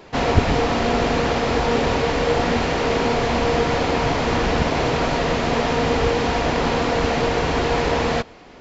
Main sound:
fan